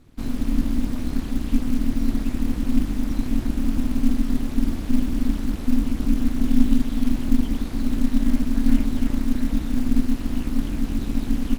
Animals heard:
Erckel's Francolin, Eurasian Skylark